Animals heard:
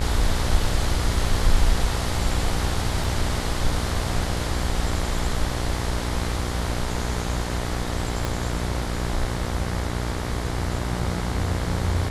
Black-capped Chickadee